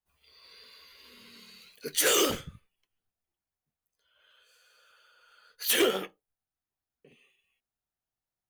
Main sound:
sneeze